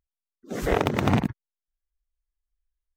Leather Stress 1 (Short)
Leathery sound made from my keyboard pressing against clothing. Cleaned up audio to remove any unwanted noise. 3 other variations of this sound can be found within the "Leather Stress" pack. Recorded on Sony PCM-A10.